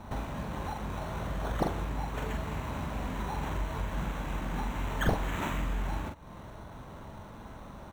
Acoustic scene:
park